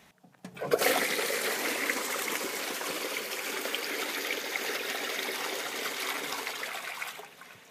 MySound GWECH DPhotography
Lake, TCR, Water